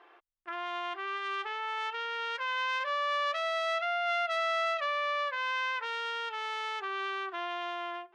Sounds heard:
trumpet, brass instrument, musical instrument, music